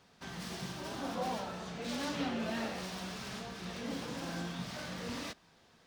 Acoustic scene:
cafe